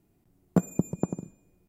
Key Drop 1
Sounds like "ping!"
folly, hit